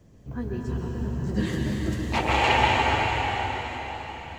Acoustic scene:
cafe